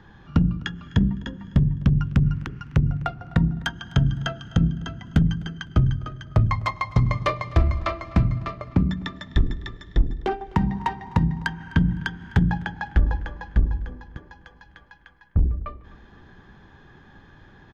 Slow cloud Synth music
I made the score in Maestro.
SFX conversion Edited: Adobe + FXs + Mastered
Keys, Synh, Electric, Chill, Key, SFX